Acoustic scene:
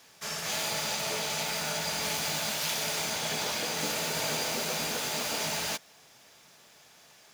restroom